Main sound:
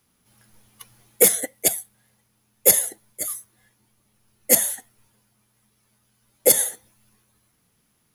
cough